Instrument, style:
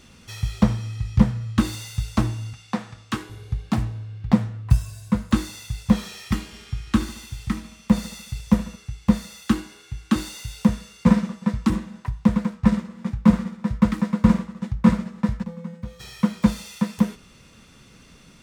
drum kit, jazz